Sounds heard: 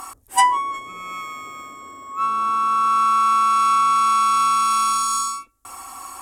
harmonica, musical instrument, music